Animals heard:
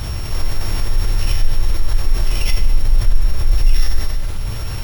Red-eyed Vireo